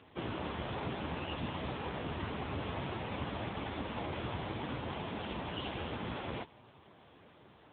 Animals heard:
Blue-headed Vireo